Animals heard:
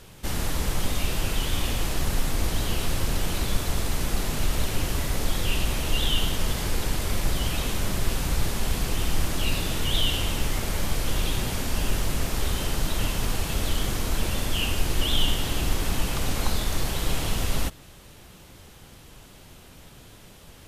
Red-eyed Vireo, Scarlet Tanager